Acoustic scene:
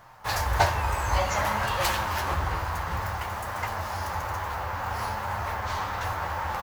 subway